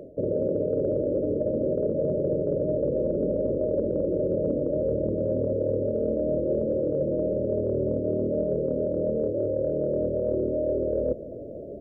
drone-like soundscape, nice to use as a sub-layer for dark atmospheres.This was created in MAX/MSP in a study of noise-processings.